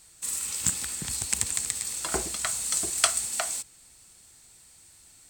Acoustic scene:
kitchen